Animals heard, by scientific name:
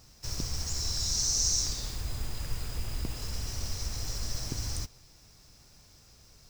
Magicicada tredecassini